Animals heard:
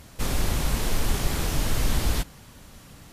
Ovenbird